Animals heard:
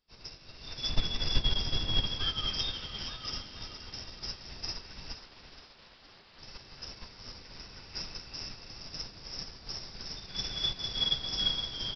Amazonian Grosbeak, Black-faced Antthrush, Buff-breasted Wren, Screaming Piha